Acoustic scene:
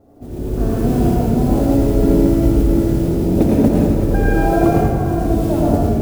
car